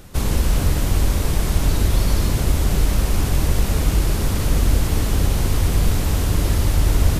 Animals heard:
Magnolia Warbler